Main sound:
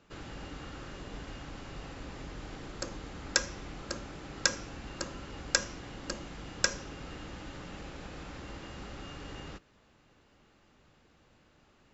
valve